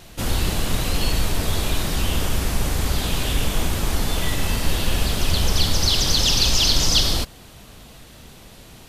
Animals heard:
Eastern Wood pewee, Ovenbird, Red-eyed Vireo, Wood Thrush